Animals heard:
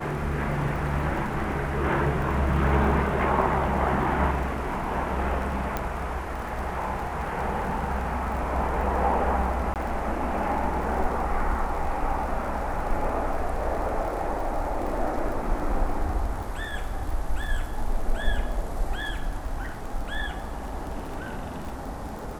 Yellow-bellied Sapsucker